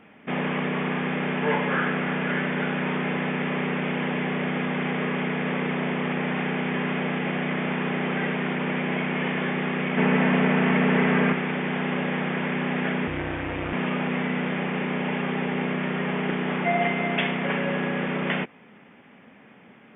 Path train from New Jersey to New York recorded on an iPhone. Sometimes you just want a crappity sound like this.